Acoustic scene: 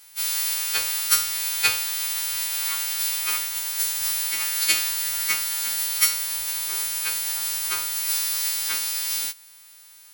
kitchen